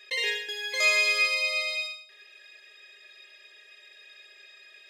A notification sound for when you have successfully paired or are connected
connected, good, notification, positive, success, win